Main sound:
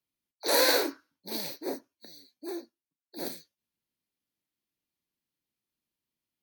sniff